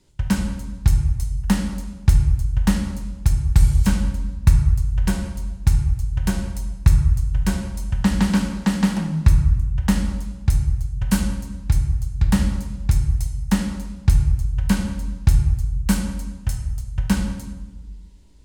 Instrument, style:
drum kit, rock